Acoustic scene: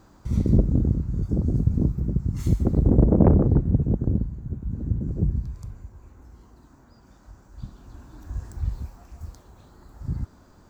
park